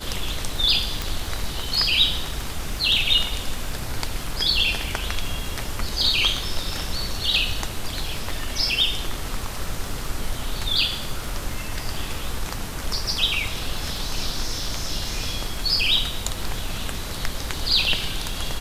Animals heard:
Indigo Bunting, Ovenbird, Red-eyed Vireo, Wood Thrush